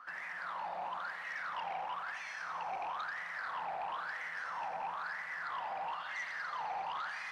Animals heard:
Common Yellowthroat, Gray Catbird